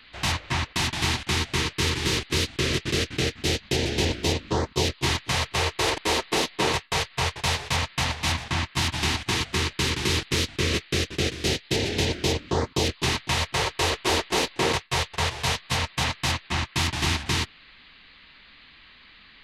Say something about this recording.
Aggressive sweep synth loop mod.2
Argessive sweep synth loop with more processing
source file: